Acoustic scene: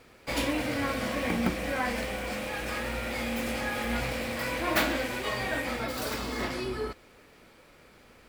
cafe